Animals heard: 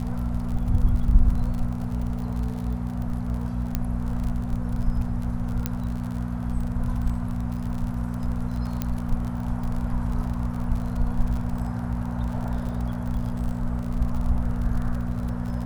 Canada Goose, Common Grackle, Rusty Blackbird, Song Sparrow